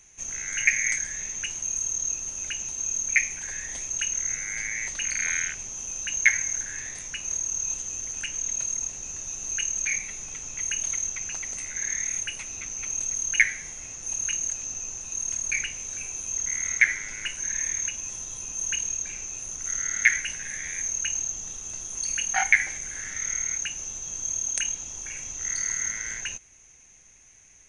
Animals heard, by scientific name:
Boana raniceps, Leptodactylus podicipinus, Pithecopus azureus